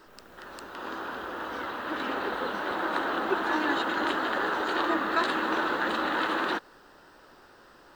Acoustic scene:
park